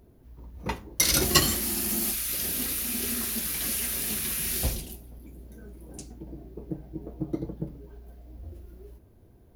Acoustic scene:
kitchen